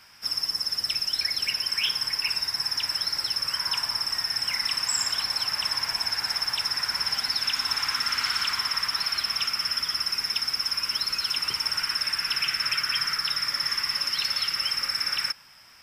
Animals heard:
Common Bulbul